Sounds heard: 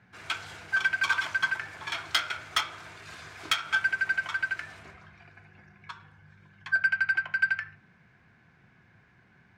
cutlery dishes, phone ringing, running water